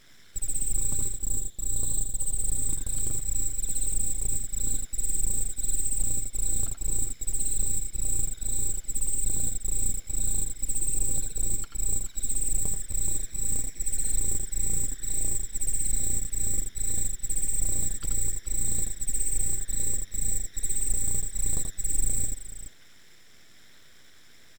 frogs and cicadas near pond
This is a recording of crickets or cicadas near a pond.
There is also a frog that makes occasional clicks in the recording too.
It was recorded on a Zoom H4n, using the internal stereo microphones.
It was recorded around 6pm in the evening.
cicada, crickets, field, field-recording, frogs, insects, nature, summer, vacation, water